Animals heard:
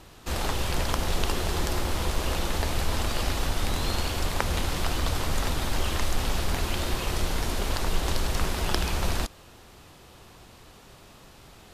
Eastern Wood pewee